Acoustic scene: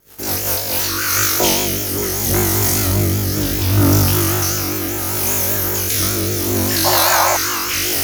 kitchen